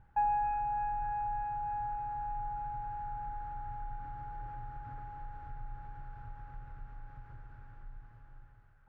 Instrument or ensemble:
grand piano